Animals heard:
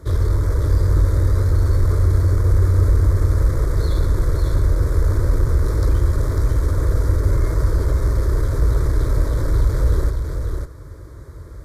Eastern Wood pewee, Hermit Thrush, Ovenbird, Red-eyed Vireo